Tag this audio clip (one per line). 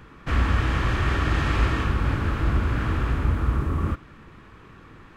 storm
ambience
window
room
Wind